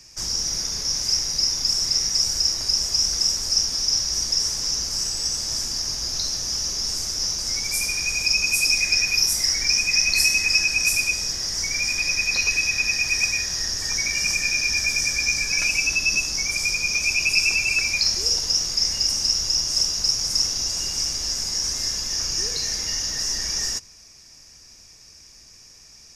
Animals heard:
Amazonian Motmot, Buff-throated Woodcreeper, Gray Antbird, Hauxwell's Thrush